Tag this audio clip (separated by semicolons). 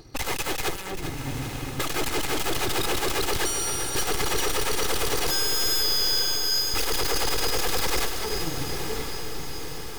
core; just-plain-mental; glitch; rythmic-distortion; murderbreak; bending; coleco; experimental; circuit-bent